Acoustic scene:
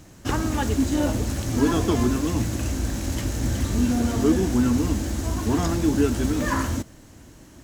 crowded indoor